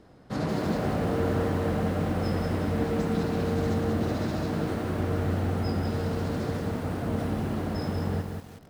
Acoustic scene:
residential area